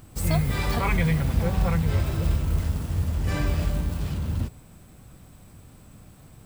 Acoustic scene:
car